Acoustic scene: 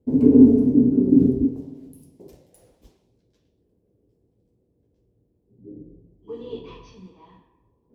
elevator